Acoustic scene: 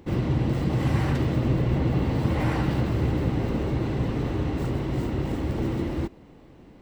car